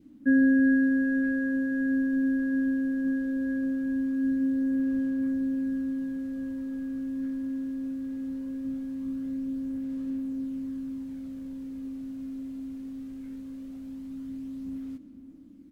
Tuning Fork and Ukulele
The sound of a tuning fork applied to a tenor ukulele.
Foley, Fork, Tuning, Ukulele